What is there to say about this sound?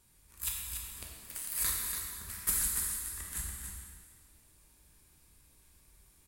Queneau STE-151
crispy, sound, tiny